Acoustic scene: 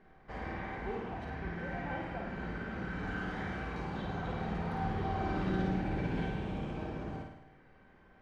street